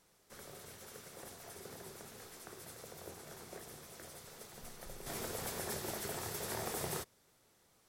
I let water inside my bathtub. For that I use the shower head and the tap. This recording was made with a Zoom H2.